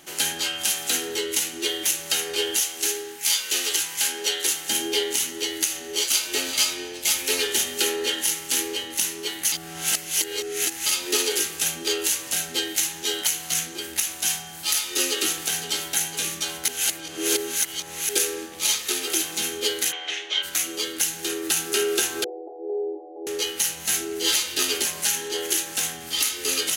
I've record my play on berimbau for some time. Recorded on Tascam Dr07MKII.
berimbau, string